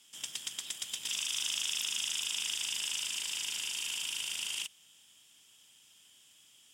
20160720 home.lawn.sprinkler.58
Noise of a home lawn sprinkler, close take. Recorded near Madrigal de la Vera (Cáceres Province, Spain) using Audiotechnica BP4025 > Shure FP24 preamp > Tascam DR-60D MkII recorder.
field-recording, irrigation, lawn, pool, sprinkler, summer, water